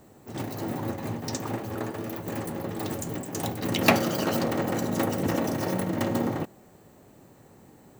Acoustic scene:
restroom